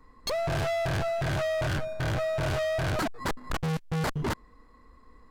Hold the siren, Its a glitch!
bending, circuit-bent, coleco, core, experimental, glitch, just-plain-mental, murderbreak, rythmic-distortion